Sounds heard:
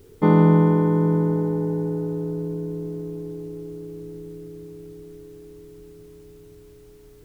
acoustic guitar, strum, guitar, plucked string instrument, musical instrument, music